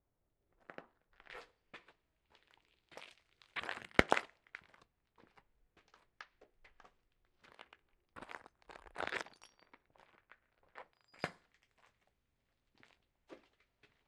Me walking on a concrete patio on broken glass.
broken, concrete, glass, walking